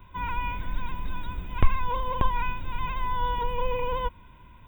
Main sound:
mosquito